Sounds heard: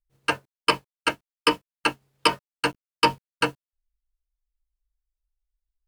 clock, mechanisms